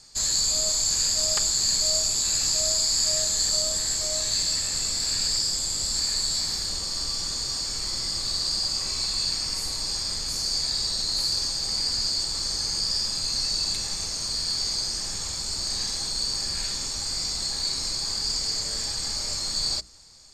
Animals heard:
Amazonian Pygmy-Owl, Tawny-bellied Screech-Owl